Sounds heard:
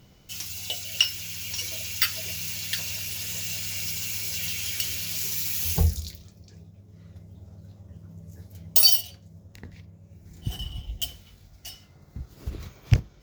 cutlery dishes, running water